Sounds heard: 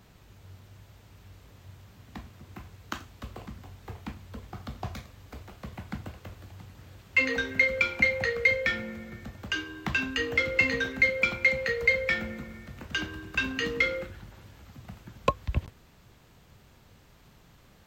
keyboard typing, phone ringing